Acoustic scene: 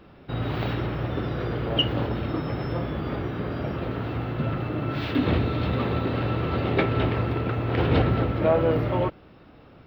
subway